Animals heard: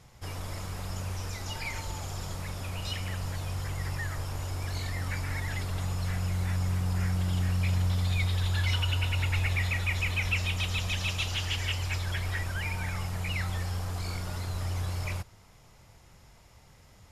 Northern Brownbul